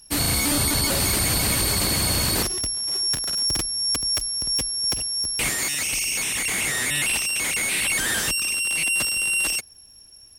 Glitchy sounds02
Processing (Compression, EQ, Reverb) done in FL Studio.
digital, strange, electronic, noise, glitch, weird